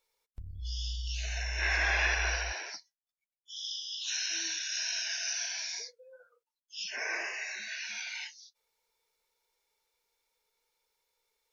Xenomorph Noise
One of the many sounds I can make, no editing has been done to the sounds.
ish, Sound-Effects